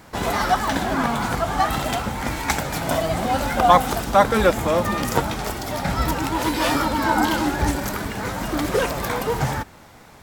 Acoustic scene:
park